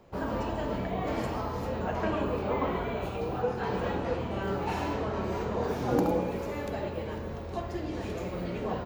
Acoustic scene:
cafe